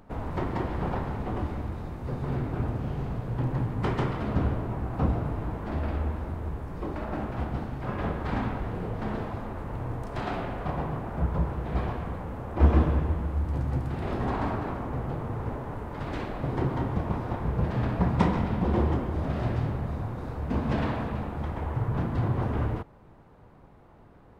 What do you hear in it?
under Leningradskiy bridge2
The roar of a bridge, when the cars drive over the bridge. Left river-side.
Recorded 2012-09-29 04:15 pm.